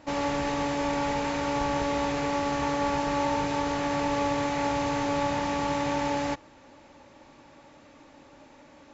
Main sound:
fan